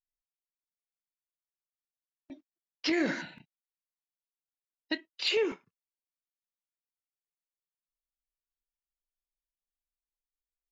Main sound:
sneeze